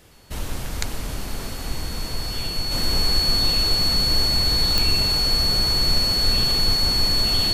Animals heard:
Red-eyed Vireo